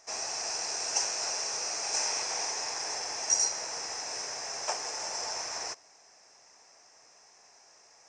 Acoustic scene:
street